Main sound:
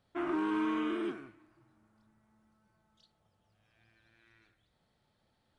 cow moo